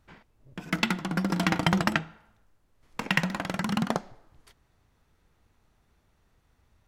In/around an abandoned ballroom not far from Berlin.
Running a stick through the rungs of wooden and metal objects.